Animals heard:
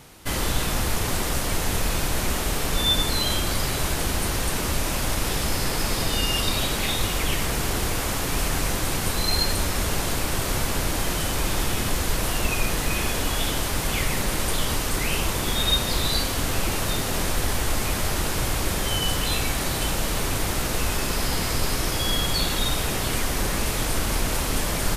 Black-headed Grosbeak, Hermit Thrush, Orange-crowned Warbler